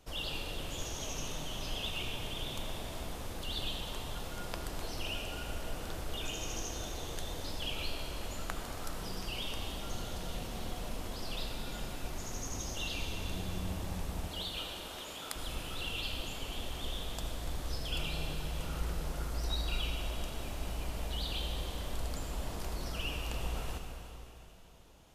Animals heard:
American Crow, Black-capped Chickadee, Blue Jay, Red-eyed Vireo, Rose-breasted Grosbeak